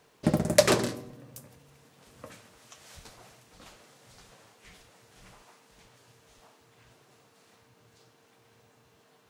Can drop foley
Multiple food cans being dropped
can, dead-season, tins, foley